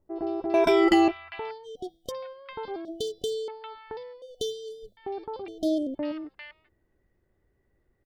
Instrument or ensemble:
acoustic guitar